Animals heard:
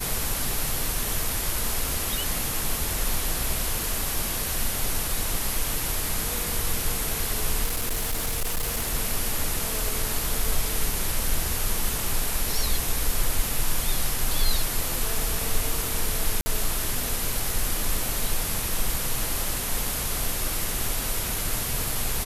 Hawaii Amakihi, House Finch